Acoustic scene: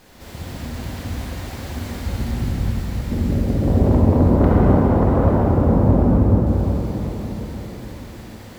park